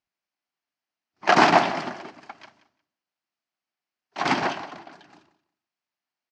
Scooter Fall Over Impact Fiberglass Asphalt
Scooter fall over and hits asphalt.
fiberglass, vehicle